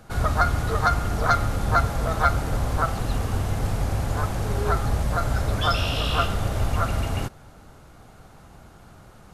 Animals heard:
Canada Goose, Northern Flicker, Red-winged Blackbird